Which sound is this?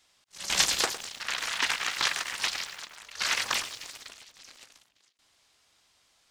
zombie eating lukewarm guts
This is a recording of a zombie slurping up the guts of a victim killed a few moments ago.
zombie, ripping